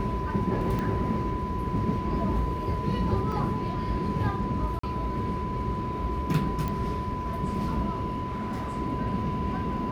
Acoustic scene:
subway